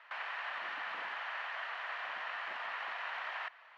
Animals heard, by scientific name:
Conocephalus dorsalis